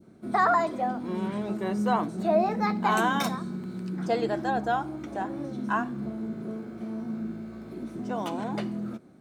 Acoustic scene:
restaurant